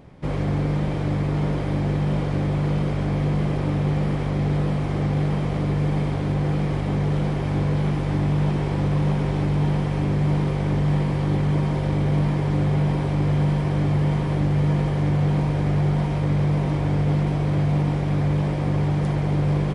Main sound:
beep or bleep